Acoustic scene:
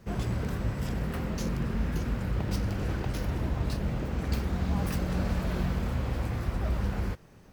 street